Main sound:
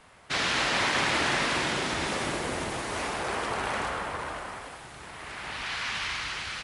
waves